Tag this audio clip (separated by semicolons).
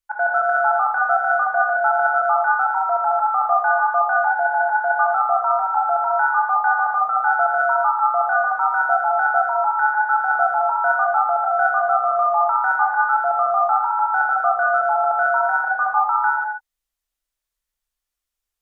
code; dtmf; number; pi